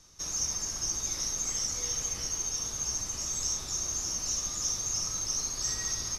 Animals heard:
Black-faced Antthrush, Black-throated Antbird, Blue-gray Saltator, Gray-fronted Dove, Undulated Tinamou